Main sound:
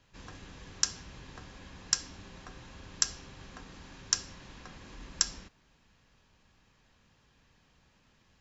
valve